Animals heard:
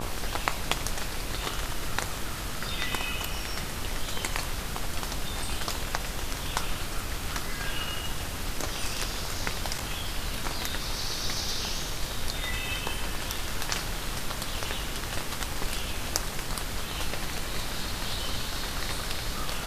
American Crow, Black-throated Blue Warbler, Ovenbird, Red-eyed Vireo, Wood Thrush